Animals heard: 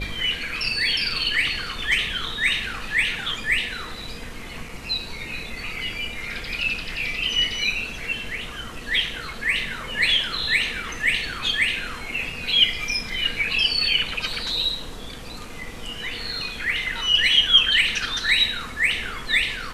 Northern Cardinal, Red-billed Leiothrix